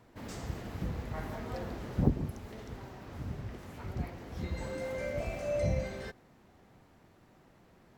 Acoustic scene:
subway station